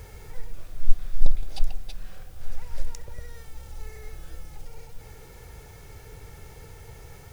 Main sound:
mosquito